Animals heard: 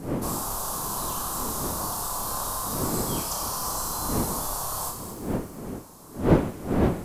Black-throated Blue Warbler, Golden-crowned Kinglet, Red-eyed Vireo, Veery